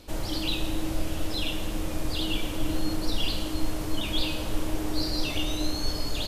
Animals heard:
Black-throated Green Warbler, Eastern Wood pewee, Hermit Thrush, Red-eyed Vireo